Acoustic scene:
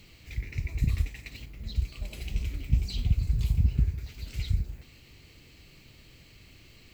park